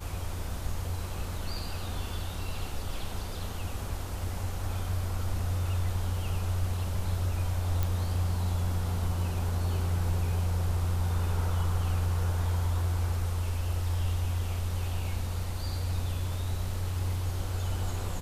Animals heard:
Black-and-white Warbler, Eastern Wood pewee, Ovenbird, Scarlet Tanager